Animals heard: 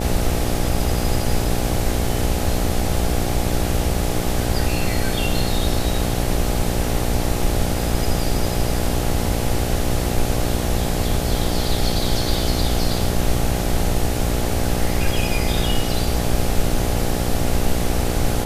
Broad-winged Hawk, Dark-eyed Junco, Ovenbird, Swainson's Thrush